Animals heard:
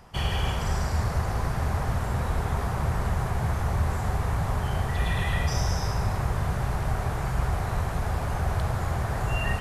Wood Thrush